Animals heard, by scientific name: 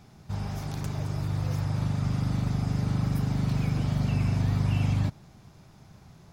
Neotibicen pruinosus